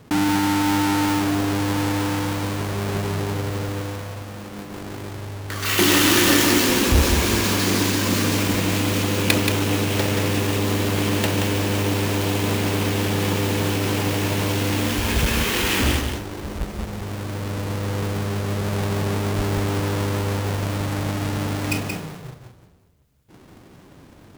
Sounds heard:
light switch, microwave, running water